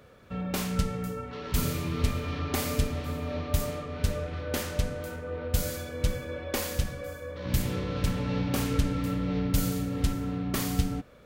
Melodic Metal with Reverb Lead
Guitars bass drums
melodic, bass, drums